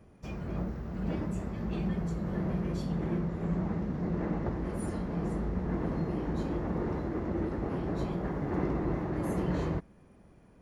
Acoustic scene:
subway